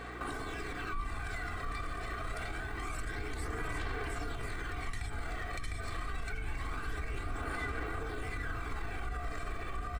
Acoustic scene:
restaurant